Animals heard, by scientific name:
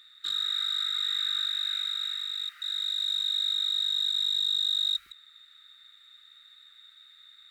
Oecanthus dulcisonans